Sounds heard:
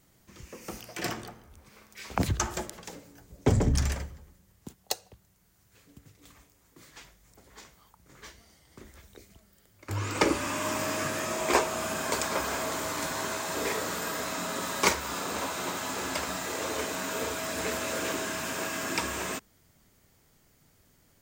door open close, footsteps, light switch, vacuum cleaner